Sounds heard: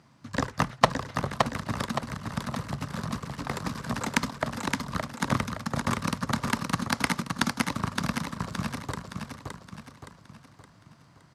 computer keyboard, typing, domestic sounds and home sounds